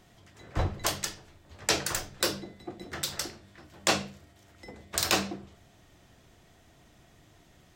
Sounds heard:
cutlery dishes, window open close